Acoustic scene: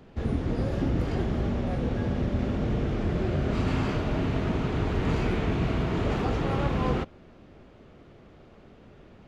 subway